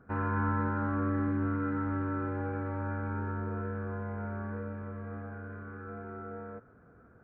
Abstract Guitar, Resonated
An emulation of an electric guitar synthesized in u-he's modular synthesizer Zebra, recorded live to disk and edited and time-stretched in BIAS Peak and GRM's Reson.
blues, electric, guitar, metal, psychedelic, rock, synthesized, Zebra